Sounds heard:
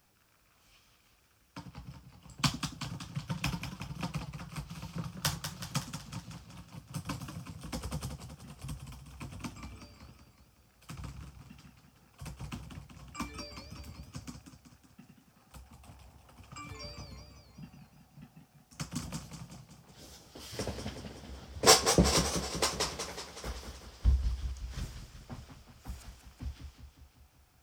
footsteps, keyboard typing, phone ringing